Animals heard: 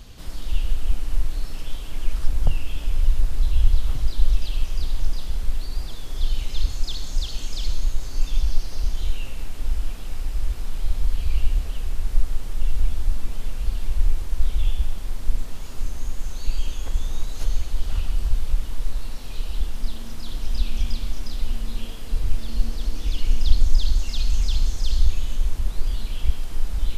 Black-and-white Warbler, Black-throated Blue Warbler, Eastern Wood pewee, Ovenbird, Red-eyed Vireo